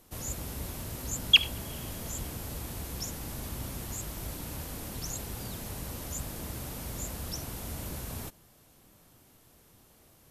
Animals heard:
White-crowned Sparrow, unidentified bird